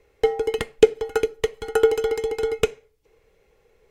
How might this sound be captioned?
Stomping & playing on various pots
0, egoless, natural, playing, pot, rhytm, sounds, stomps, various, vol